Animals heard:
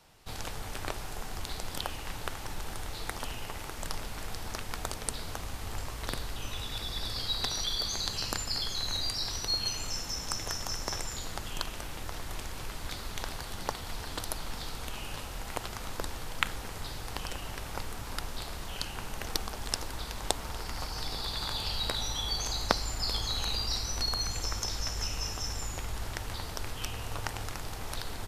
Ovenbird, Pine Warbler, Scarlet Tanager, Winter Wren